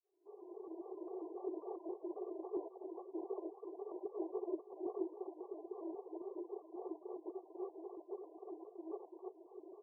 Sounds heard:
motor vehicle (road), vehicle